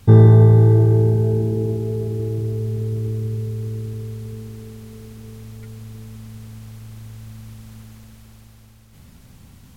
yamaha Am7
Yamaha acoustic guitar strum with medium metal pick. Barely processed in Cool Edit 96. First batch of A chords. Filename indicates chord.
acoustic, am7, free, guitar, minor, sample, sound, yamaha